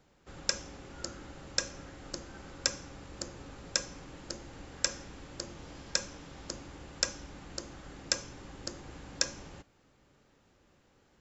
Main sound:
valve